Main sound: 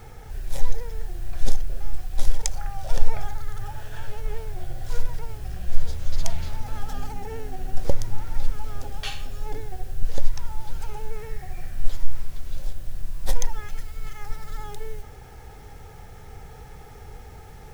mosquito